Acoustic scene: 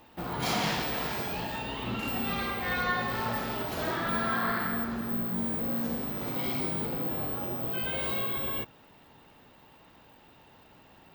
cafe